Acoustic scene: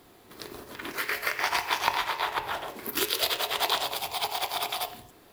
restroom